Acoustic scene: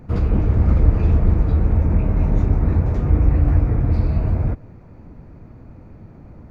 bus